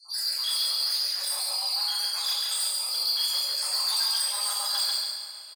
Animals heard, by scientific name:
Gryllus campestris